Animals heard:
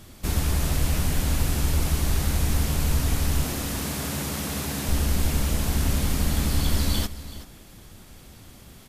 Ovenbird